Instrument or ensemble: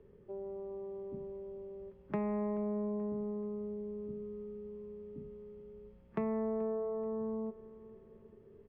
electric guitar